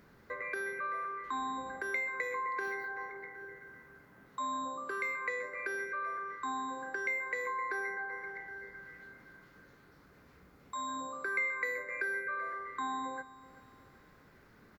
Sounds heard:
phone ringing